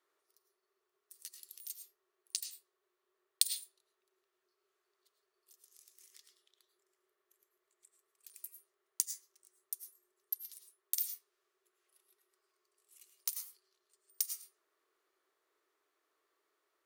Int-USMetalcoinsmoving
US minted coins are moved between hands and rubbed together for their sibilance.
coins, metal, moving